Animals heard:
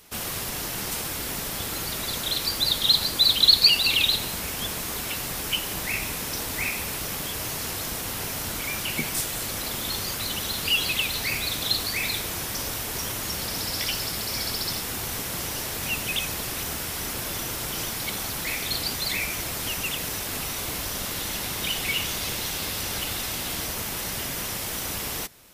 Red-faced Crombec, Slate-colored Boubou